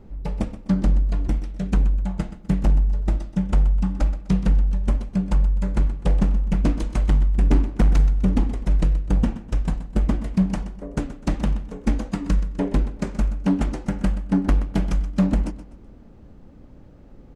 Djembe Improvs Jan 2019
A djembe played by myself improvisationally. Sound has been modified by myself.